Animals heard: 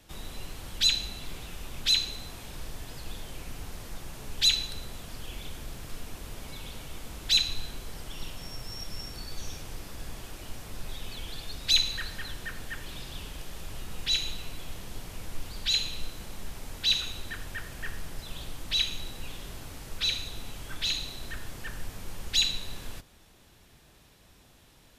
American Robin, Black-throated Green Warbler, Common Yellowthroat, Eastern Wood pewee, Red-eyed Vireo